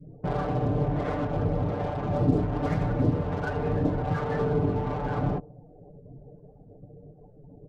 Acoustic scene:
bus